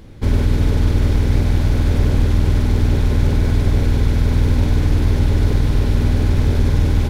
Yanmar boat engine sound during voyage near island Vis.